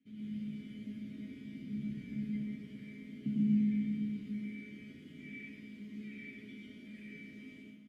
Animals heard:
White-bellied Go-away-bird